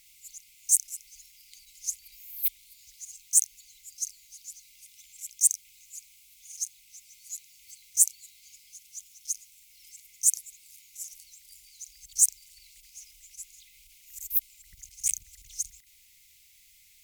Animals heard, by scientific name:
Psorodonotus macedonicus